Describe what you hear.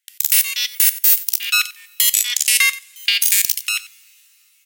BuzzBleeps 125bpm04 LoopCache AbstractPercussion
Abstract Percussion Loop made from field recorded found sounds